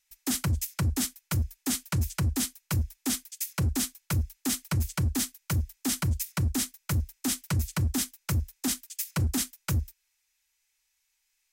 inline - drum-loop-hard-02
172 bpm hard drum and bass drum loop.
drumnbass, drum, dnb